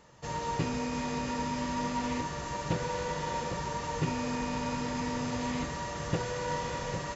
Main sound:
slide rail